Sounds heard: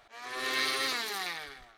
domestic sounds and home sounds